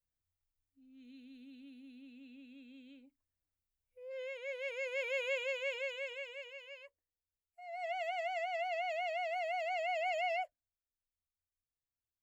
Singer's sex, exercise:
female, long tones